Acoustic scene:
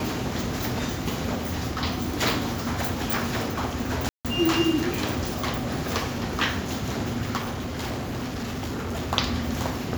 subway station